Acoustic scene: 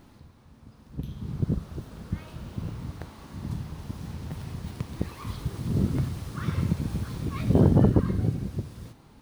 residential area